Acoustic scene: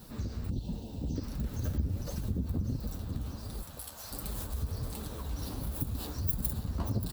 residential area